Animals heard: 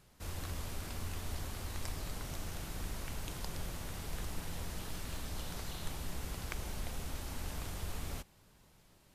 Black-throated Blue Warbler, Ovenbird